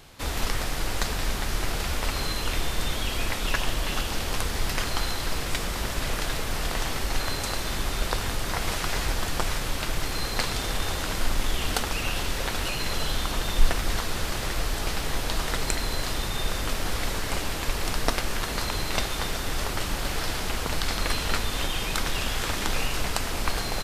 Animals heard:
Black-capped Chickadee, Scarlet Tanager